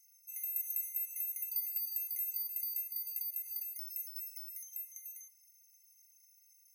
Bright digital GUI/HUD sound effect created for use in video game menus or digital sound application. Created with Xfer Serum in Reaper, using VSTs: Orbit Transient Designer, Parallel Dynamic EQ, Stillwell Bombardier Compressor, and TAL-4 Reverb.
application, artificial, automation, bleep, blip, bloop, bright, click, clicks, command, computer, data, digital, effect, electronic, game, gui, hud, interface, machine, noise, pitch, serum, sfx, short, sound-design, synth, synthesizer, windows